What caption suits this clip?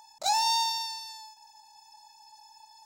min- eeeee - Gsh
minion sacrifice sound in g sharp
sacrifice, minion, sound